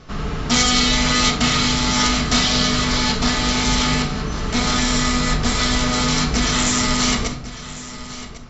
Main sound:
slide rail